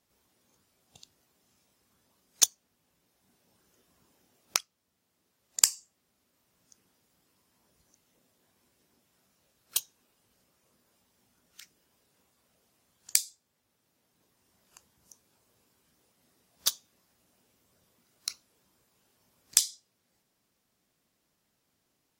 A 3-inch folding pocket-knife opening and closing. Recorded very close to the microphone. Makes a snick/click sound. The sharp blade folds into a steel housing so the sound is metal on metal.
Recorded: August 2014, with Android Voice Recorder (mono), inside/evening in very quiet room. Noise reduction with Audacity.